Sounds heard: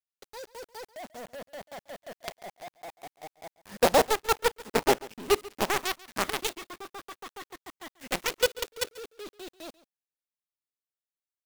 laughter, human voice